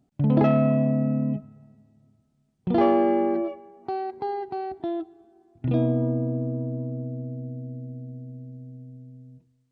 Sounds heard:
guitar, plucked string instrument, musical instrument, music